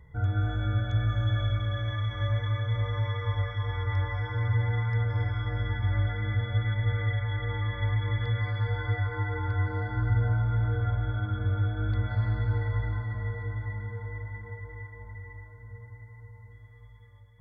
THE REAL VIRUS 06 - BELL DRONE - G#2
Drone bell sound. Ambient landscape. All done on my Virus TI. Sequencing done within Cubase 5, audio editing within Wavelab 6.
ambient, drone, multisample, bell